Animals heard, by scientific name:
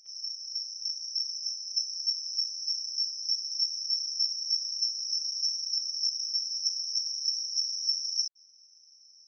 Cyrtoxipha columbiana